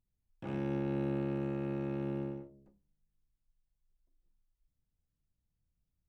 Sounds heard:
bowed string instrument, musical instrument, music